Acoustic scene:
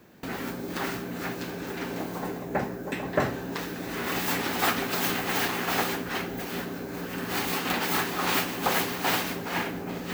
kitchen